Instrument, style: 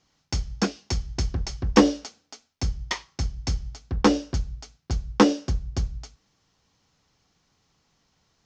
drum kit, rock